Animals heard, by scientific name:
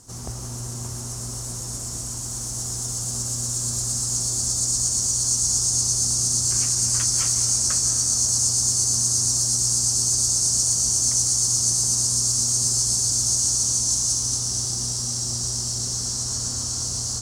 Neotibicen linnei